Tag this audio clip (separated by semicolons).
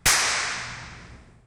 ir; impulse; reverb; response; convolution